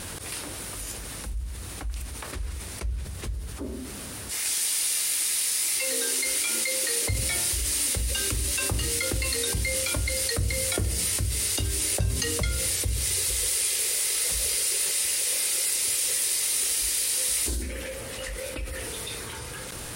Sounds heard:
footsteps, phone ringing, running water